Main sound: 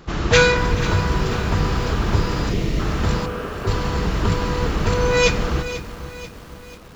slide rail